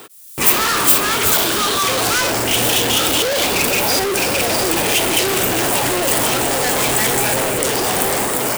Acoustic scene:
park